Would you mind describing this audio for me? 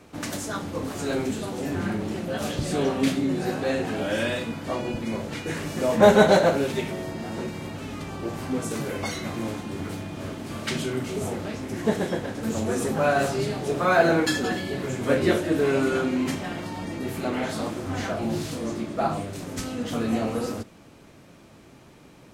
Recording of the interior of a beer shop in Paris, people talking, glass noise, jazzy background music.
Recorded using a Sound Devices 633 and two Rode NT5 in ORTF setting.
ambiance, beer, beer-shop, french, glass, paris, people, shop, talk, talking